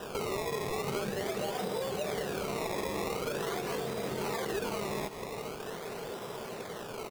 From summer 2008 trip around Europe, recorded with my Creative mp3 player.Subway ride and announcement in Munich, Germany